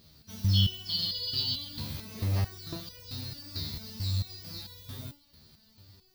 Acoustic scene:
park